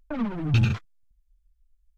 PowerDown Faster
Powering down a computer/machine, but faster. Can be pitched higher or lower. Made using Ableton's Operator and Analog synths.